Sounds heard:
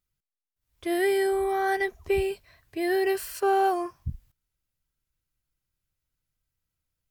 female singing, human voice, singing